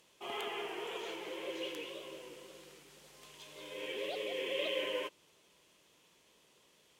Wobble Choir 1
Found on an old Tascam 244 tape, fuzzy choir sounds. Possibly recorded from a knackered Echoplex tape, I can't recall.
tape, found